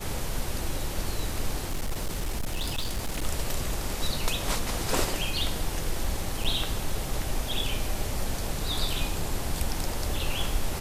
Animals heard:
Red-eyed Vireo